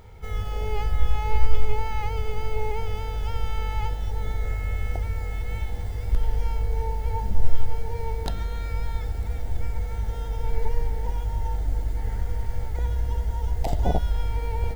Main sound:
mosquito